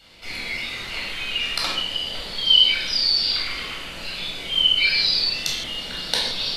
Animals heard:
Apapane, Hawaii Amakihi